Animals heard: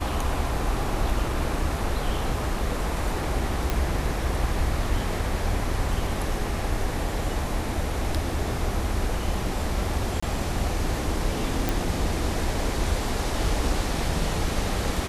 Red-eyed Vireo